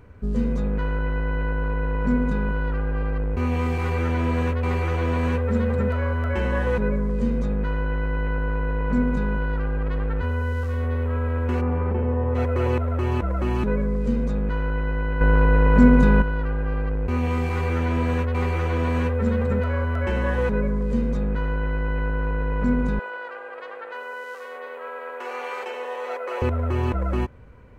Many different samples, cut, sliced and mixed together
clarinette, guitare